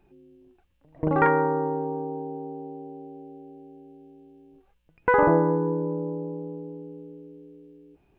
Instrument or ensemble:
electric guitar